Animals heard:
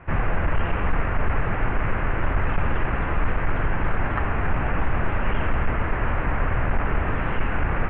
Blackburnian Warbler, Ovenbird, Red-eyed Vireo